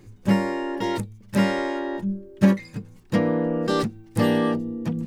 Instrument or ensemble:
acoustic guitar